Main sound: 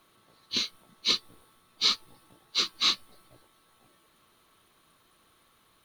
sniff